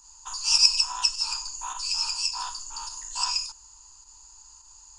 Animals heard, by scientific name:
Dendropsophus minutus, Scinax fuscovarius